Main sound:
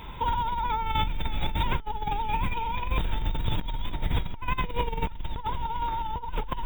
mosquito